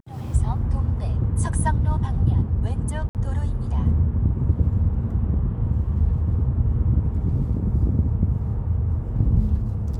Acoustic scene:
car